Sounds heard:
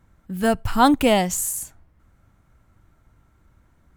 female speech and woman speaking, speech, human voice